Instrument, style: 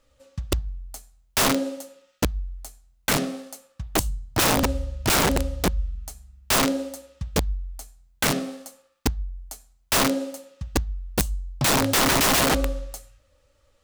drum kit, hiphop